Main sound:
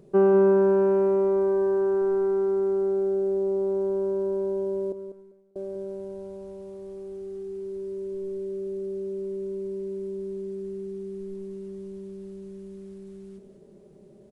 piano